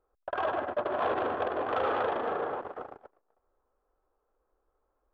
Glitch effect made with FL Studio.
2021.
drone, loop, vintage, sfx, harsh, experimental, terrible, glitch, dark, science, distortion, war, electronic, noise, radio, effects, old-radio, processed, synth, distorted